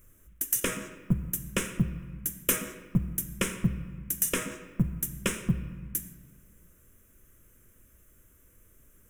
loop de bateria
bateria, de, loop